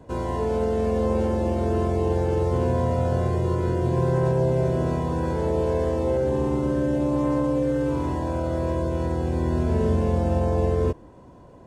Random notes played on a church organ simulator. Starts rough but ends pleasantly.
catholic, church, mass, prayer, organ, pipe-organ